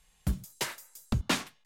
Combo Break 2
Combination break made in FL Studio 20.
beat, beats, breakbeat, combo, dnb